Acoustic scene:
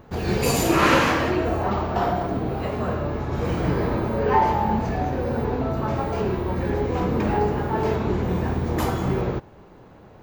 cafe